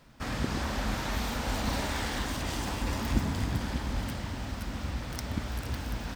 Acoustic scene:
street